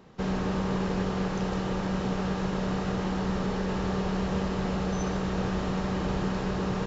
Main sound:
pump